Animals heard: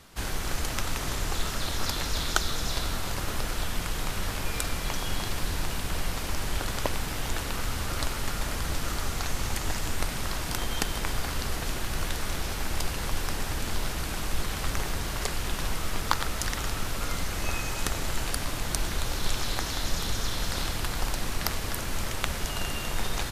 American Crow, Hermit Thrush, Ovenbird